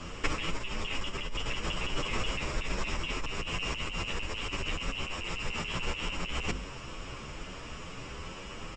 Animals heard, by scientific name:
Sphaenorhynchus surdus